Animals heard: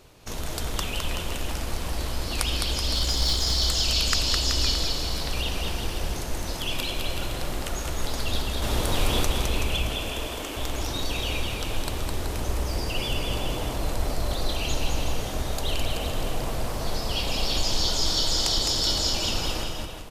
Black-capped Chickadee, Black-throated Blue Warbler, Ovenbird, Red-eyed Vireo, Rose-breasted Grosbeak